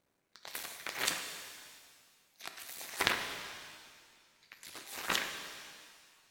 To read, passing pages.